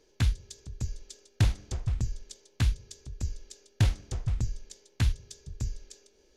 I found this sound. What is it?
hot drop
Chiled out little loop constructed with Sonar and NI Battery.